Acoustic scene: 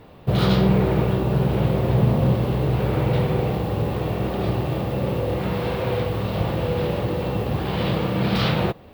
elevator